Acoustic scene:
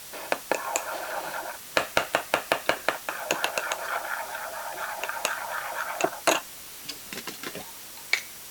kitchen